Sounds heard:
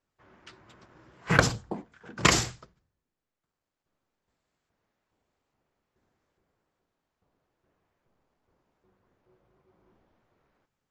window open close